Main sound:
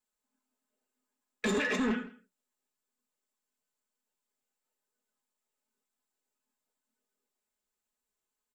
throat clearing